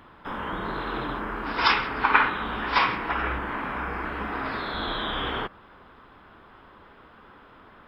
winter snow frost